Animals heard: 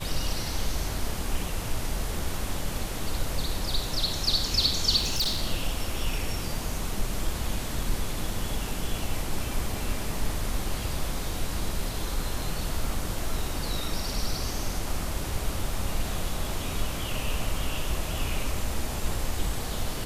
Black-throated Blue Warbler, Black-throated Green Warbler, Ovenbird, Scarlet Tanager, Veery, Yellow-rumped Warbler